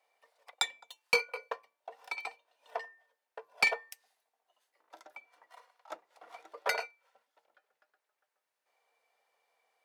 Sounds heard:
chink and clink, glass